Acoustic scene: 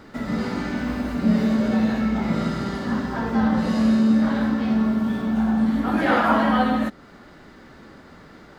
crowded indoor